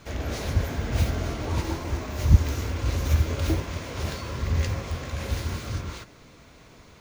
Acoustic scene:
residential area